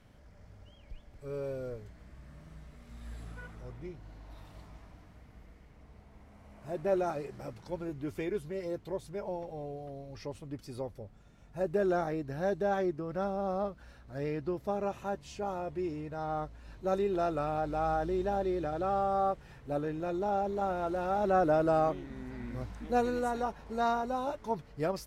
Fez-singing in the car
Local musician singing in his car while driving us back to the hotel.
Zoom H2
16 bit / 44.100 kHz (stereo)
Fez, Morocco - february 2010
Fez, field-recording, spokenwords, malevoice, Morocco, street, song, traffic, French, Moroccan